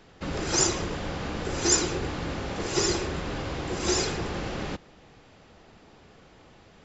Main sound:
slide rail